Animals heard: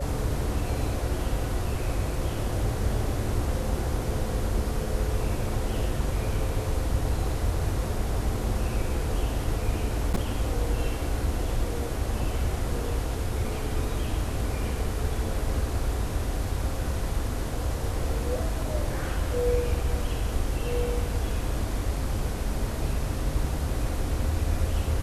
Mourning Dove